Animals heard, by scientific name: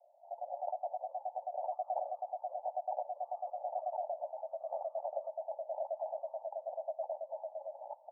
Boana bischoffi, Dendropsophus nahdereri, Rhinella icterica, Scinax perereca, Sphaenorhynchus surdus